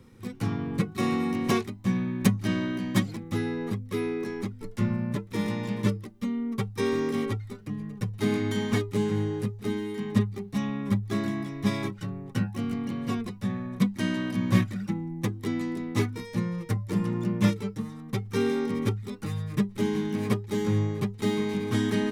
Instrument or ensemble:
acoustic guitar